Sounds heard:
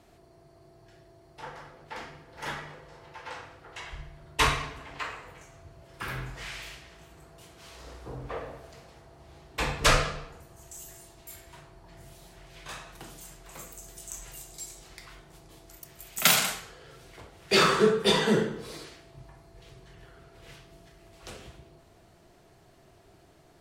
door open close, footsteps, keychain